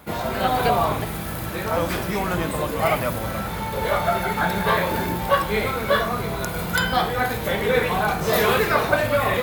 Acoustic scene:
crowded indoor